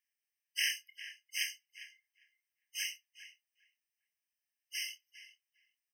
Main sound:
sniff